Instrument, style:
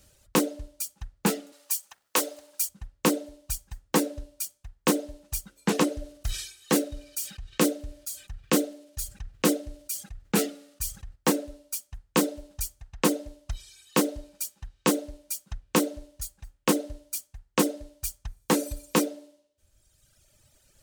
drum kit, pop